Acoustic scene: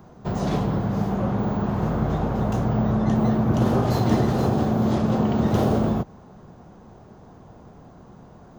bus